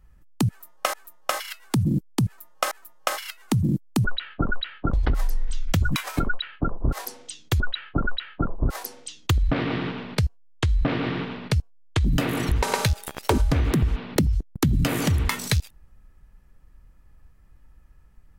Glitch Drums Experimental
Experimental, Glitch, Drums